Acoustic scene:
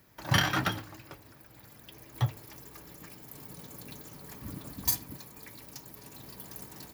kitchen